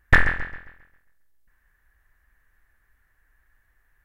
alien phaser.R
sounds like a phaser noise, or something an alien would use.